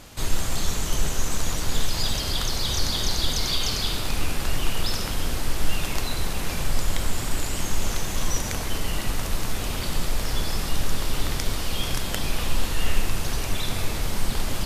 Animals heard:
Black-and-white Warbler, Ovenbird, Rose-breasted Grosbeak